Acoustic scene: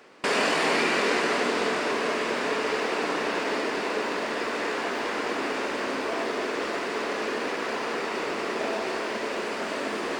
street